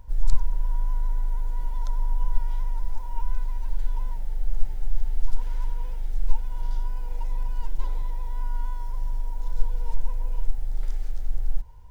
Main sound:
mosquito